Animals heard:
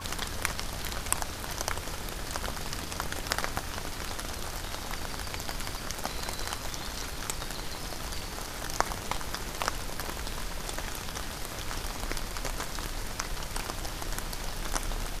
Winter Wren